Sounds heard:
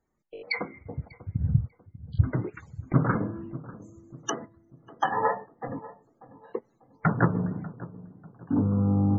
cutlery dishes, door open close, microwave